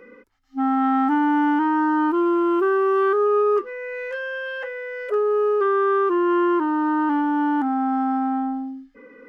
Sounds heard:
wind instrument and woodwind instrument, musical instrument, music